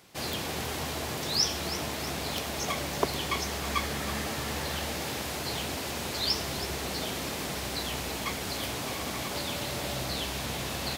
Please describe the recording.
Thailand countryside at 12PM, recorded with DBX RTA-M microphone.